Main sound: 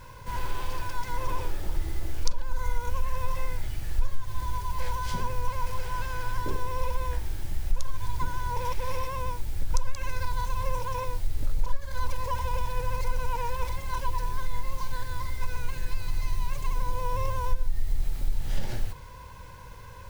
mosquito